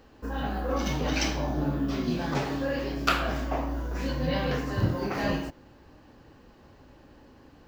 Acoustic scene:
crowded indoor